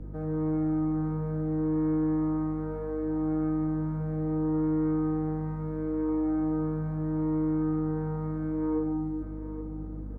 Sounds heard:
organ, keyboard (musical), musical instrument, music